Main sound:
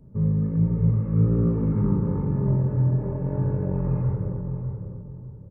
crying